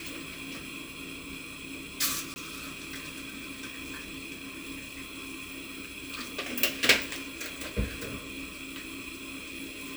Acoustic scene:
kitchen